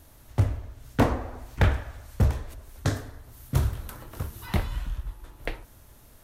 walking up stairs